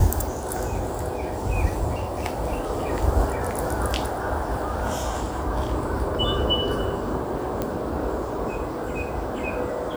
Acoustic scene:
park